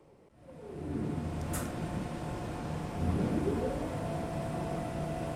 3D Laser-Sintern Printer (TU Berlin, 2013)
3D Laser-Sintern Printer in Actin
mono, electronic, condenser